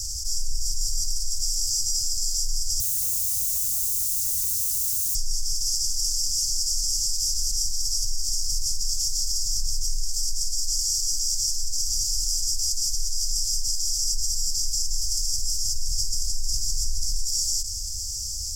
Grillen - viele Grillen, Tag
Ambience with lots of crickets at daytime
Recorded at Vulcano, Italy
day, ambience, field-recording, crickets